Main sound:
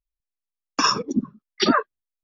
cough